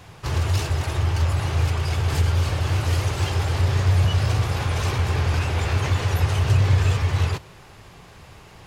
Panssarivaunut kadulla / Tanks on the street, tracks creaking
Panssarivaunut ajavat kadulla, telaketjut kitisevät.
Paikka/Place: Suomi / Finland / Hämeenlinna
Aika/Date: 1969
Tanks, Telaketjut, Tracks, Tehosteet, Finland, Suomi, Field-recording, Yle, Soundfx, Finnish-Broadcasting-Company, Yleisradio, Panssarivaunut